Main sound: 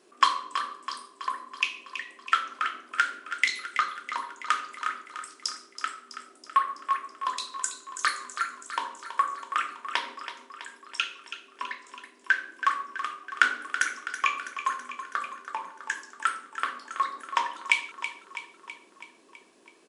drip